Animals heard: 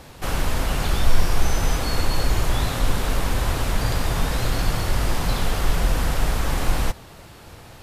Black-throated Green Warbler, Blue-headed Vireo, Eastern Wood pewee